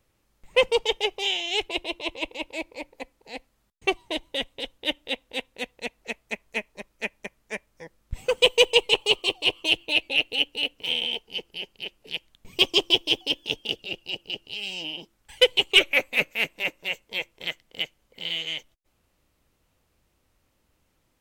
Evil Witch Laugh
Witch, Laugh, Evil